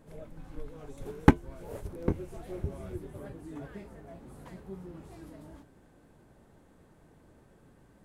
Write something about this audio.
in cafe ( Lisbon)